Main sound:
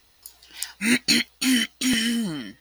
throat clearing